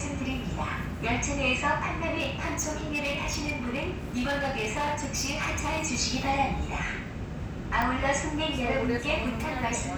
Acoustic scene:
subway